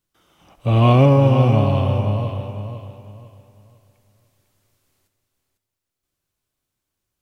groan with echo